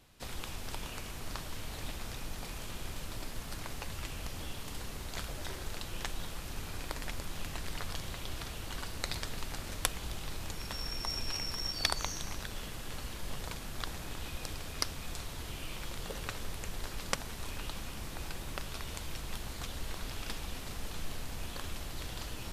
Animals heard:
Black-throated Green Warbler, Red-eyed Vireo, Tufted Titmouse